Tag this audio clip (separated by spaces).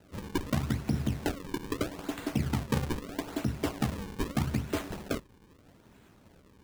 drums jungle drum-and-bass drum loop drum-loop